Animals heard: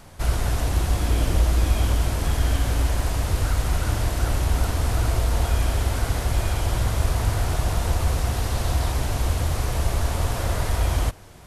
American Crow